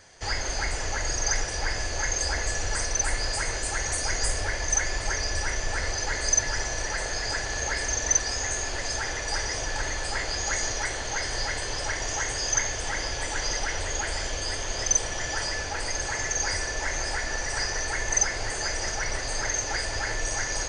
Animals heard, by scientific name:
Leptodactylus notoaktites